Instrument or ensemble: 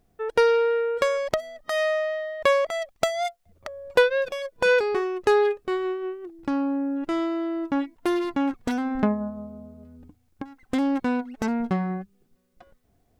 acoustic guitar